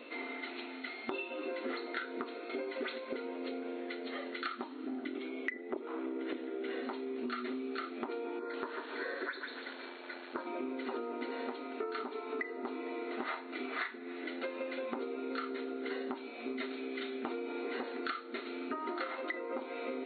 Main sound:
singing